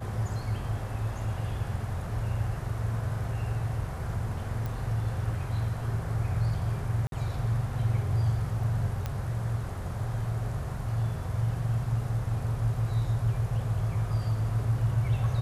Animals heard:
Gray Catbird